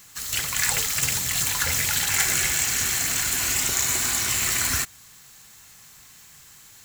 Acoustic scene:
kitchen